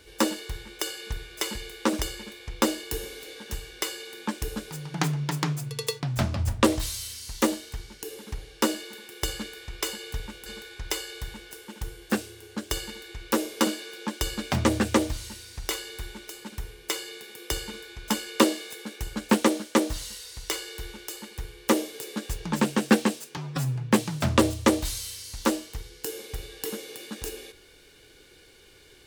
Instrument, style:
drum kit, funk